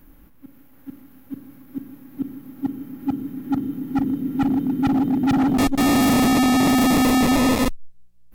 Static Build and Scream Intense 2
Weird static build I made on Korg EMX, noise reduced on Audacity